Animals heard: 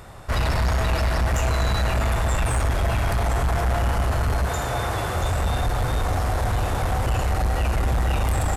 Black-capped Chickadee, Common Yellowthroat, Northern Cardinal, unidentified bird